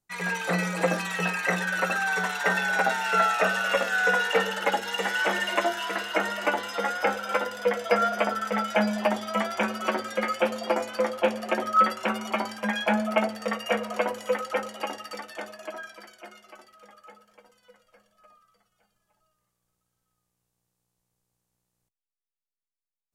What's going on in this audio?
Another cool sound made on an inexpensive Fender Telecaster, a GK-2 pickup and a Roland GR-33 Guitar Synth.
Lots of tension.
GR-33, guitar, MIDI-guitar, Roland, synth, Tension